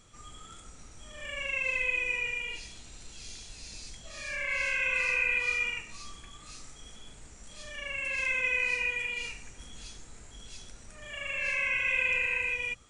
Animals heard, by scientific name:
Physalaemus albonotatus